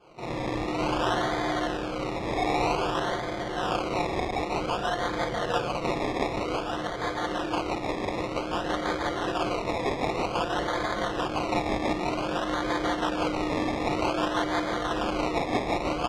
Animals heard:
Red-eyed Vireo